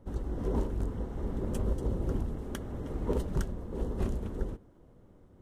Late Night Car Drive
Sound recorded while on a night family drive.....
RoadSFX, driving, engine, vehicles, vehicle, Field, car, nightroad, night, SFX, recording, nighttime, drive, automobile